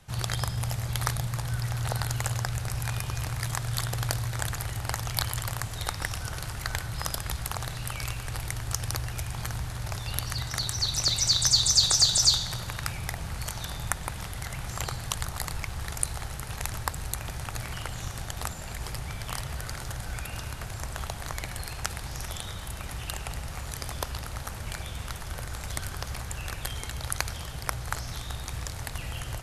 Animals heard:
Gray Catbird, Ovenbird